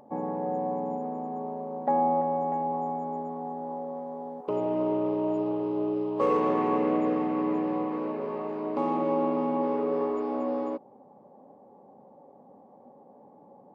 Old remix of this Rhodes piano sample that I felt needed a reupload.
License -
ambient, atmosphere, dance, delay, drums, effect, electronic, loop, loopmusic, Mix, music, pad, piano, recording, reverb, sound, space, stab, synth, trance